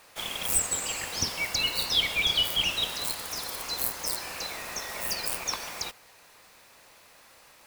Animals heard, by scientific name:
Chorthippus brunneus